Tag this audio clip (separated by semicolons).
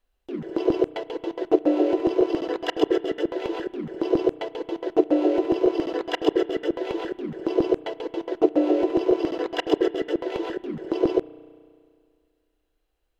glitch; ambient